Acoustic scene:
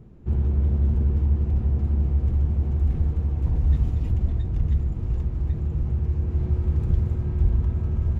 car